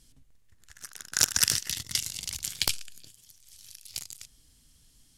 Cracking Eggshell, stereo only left channel, sounds like breaking bones.
horror, field-recording, Cracking-Eggshell, horror-fx, effects